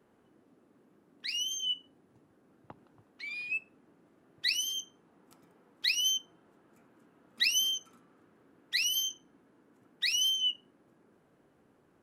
FX - piar pajaro domestico